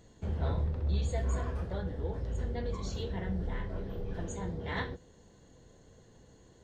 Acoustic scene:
bus